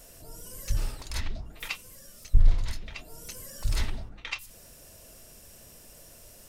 3-Legged Robot Walker
Here are the sounds I recorded:
- The "loose parts" sounds were a slightly unscrewed valve on a trumpet.
- The hydraulic leg-lifting noise was a hatch door opening on a van.
- The metal foot hitting the ground was me banging on a metal garage door.
- The humming engine noise (it's quiet) was a roll of duct tape spun on a wooden board.
- The various other clanks and pops were the same trumpet noises, just edited a bunch.
One day while playing the mobile game Crossy Road, I my sound being used for one of the characters. I'd love to know what kind of things it's being used in.
This is called "Three-Legged Robot Walker with Loose Parts" because it was a Foley assignment for my Sound Design course years ago. This was one of the obscure things the professor gave the class that we had to interoperate and create using only our own recorded/edited foley effects. The class voted on the best one, and mine turned out to be the winner.